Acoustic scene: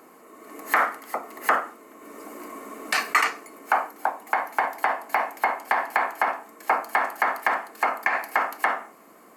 kitchen